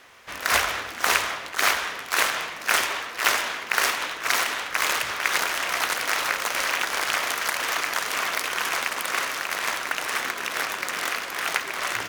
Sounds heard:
applause, human group actions